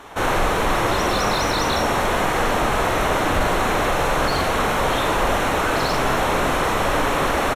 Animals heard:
Dusky Flycatcher, MacGillivray's Warbler